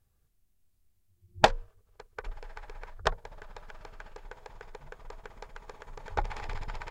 fader automation piezo
a recording of a motorized fader during playback.
2x piezo-> piezo preamp-> PCM M10.
fader, console, touch-sensitive, mixer, motorized, automation, piezo